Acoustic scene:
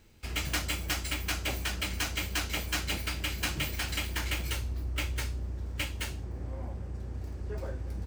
bus